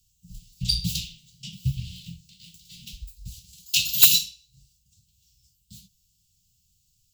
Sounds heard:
door open close, footsteps, keychain